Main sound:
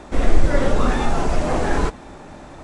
speech